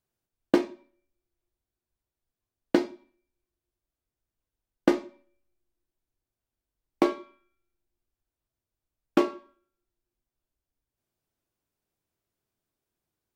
repinique-head
A repinique (samba drum), hit on the head with a wooden stick.
Recording hardware: Apogee One, built-in microphone
Recording software: Audacity